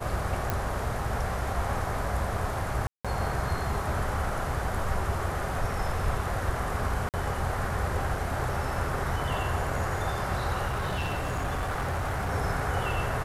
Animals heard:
Baltimore Oriole